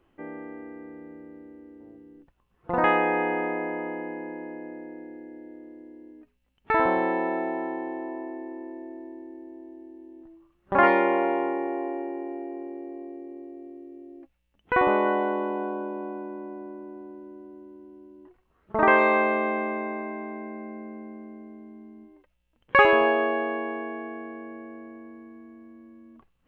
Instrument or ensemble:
electric guitar